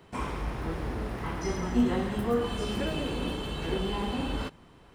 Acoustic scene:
subway station